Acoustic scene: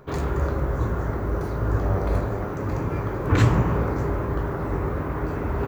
park